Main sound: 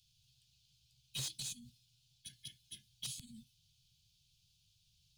throat clearing